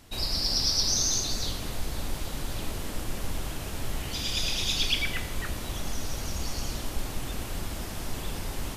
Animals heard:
American Robin, Black-throated Blue Warbler, Chestnut-sided Warbler